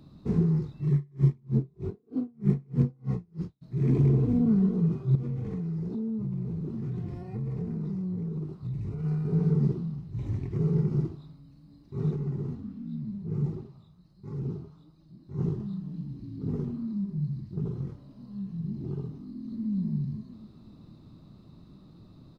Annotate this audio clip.
Lion roars 2
Male lions roaring. Recorded at Ukutula Game Reserve, South Africa.
Mics used: Rode NT1A stereo pair in ORTF position
Recorder: Zoom H4Npro
ambience, field-recording, nature, ukutula, africa, south-africa, lion, lions, roar